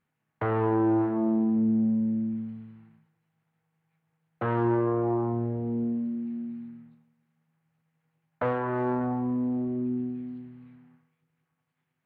Noisy koto stereo instrument recorded with analog synthesizer. Includes notes from C2 to C6. Ready for QuickSampler.